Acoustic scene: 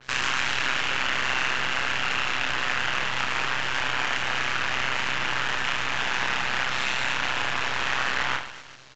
street